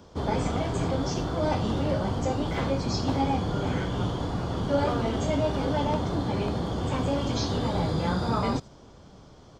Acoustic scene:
subway